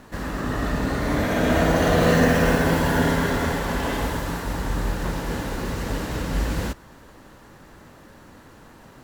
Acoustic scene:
street